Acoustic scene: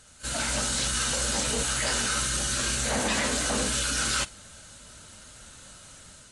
kitchen